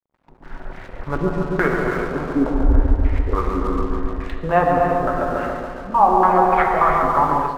smoking on the balcony
bacit-tage-na-balkonu, balcony, field-recording, smoothie, taganje